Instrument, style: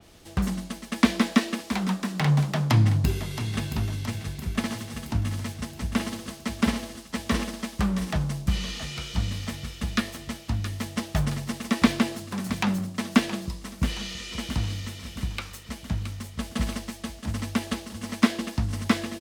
drum kit, latin